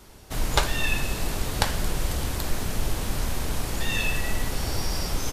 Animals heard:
Black-throated Green Warbler, Blue Jay